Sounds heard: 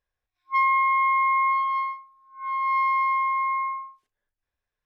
wind instrument and woodwind instrument, musical instrument, music